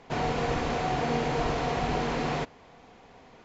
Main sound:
fan